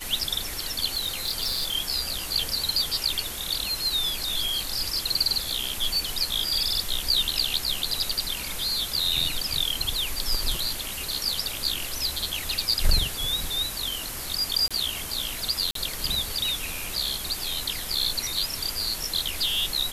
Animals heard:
Eurasian Skylark